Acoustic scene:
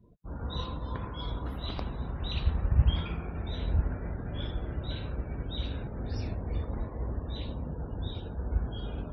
residential area